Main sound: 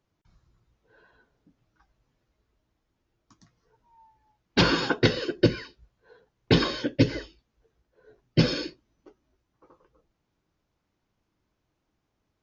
cough